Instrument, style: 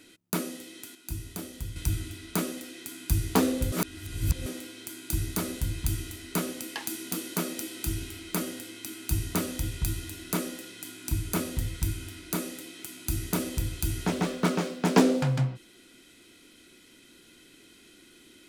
drum kit, rock